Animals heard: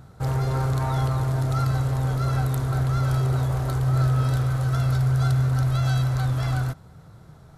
Canada Goose, Red-winged Blackbird